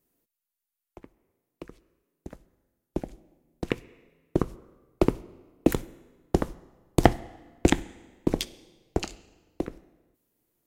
STEPS IN CORRIDOR
Man passing corridor, footsteps, shoes
WALK, STEPS